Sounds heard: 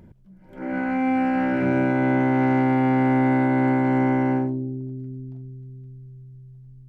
bowed string instrument, musical instrument, music